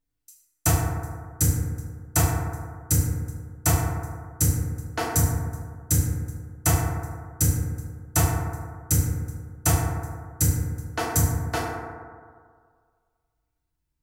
SMG Loop Drum Kit 1 Mixed 80 BPM 0095
drumloop, kick-hat-snare